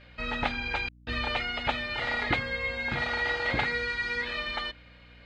Bagpipes in Pitlochery
On the 7th of October 2007 the 10 km run took place in Pitlochry / Scotland.
At the end, there was some bagpipe music for the runners and the supporters and I managed to record it, standing quiet close to it. Very loud, very moving!
Soundman OKM II and Sharp Minidisk MD-DR 470H.
bagpipes, binaural, environmental-sounds-research, field-recording, music, pipeband, scotland